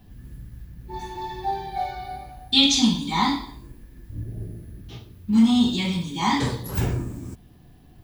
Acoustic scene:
elevator